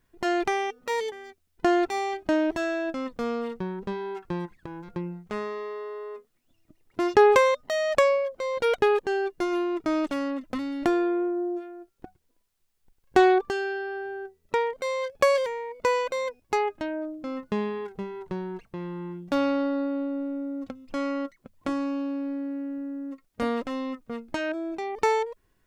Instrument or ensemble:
acoustic guitar